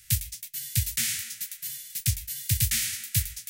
Dubstep Beat
techno, bass, hihats, dub, beat, bassdrum, drums, snare, combo, hihat, dubstep, wob, hi, electric, kick, hat, beats, snares, clap